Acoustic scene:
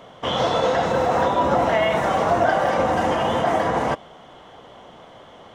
subway